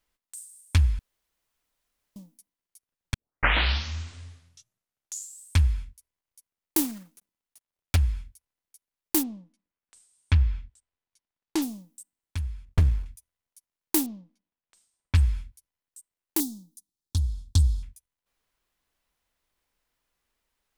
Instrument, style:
drum kit, rock